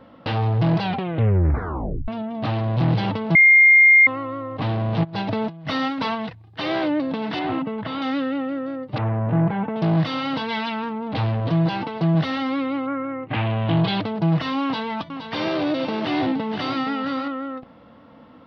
Blues Tele A@110 BPM
Blues riff played on Telecaster in the key of A at 110 bpm. First half is softer, second half is a bit harder. Can be looped.
110bpm, guitar, riff, blues, telecaster